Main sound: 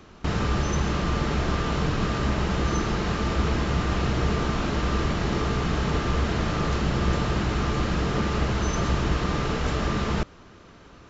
fan